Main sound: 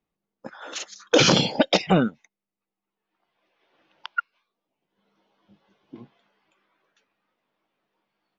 cough